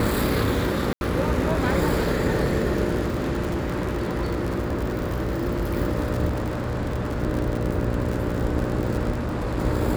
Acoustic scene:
street